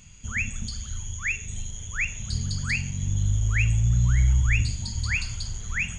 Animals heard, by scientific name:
Dendropsophus nanus, Leptodactylus fuscus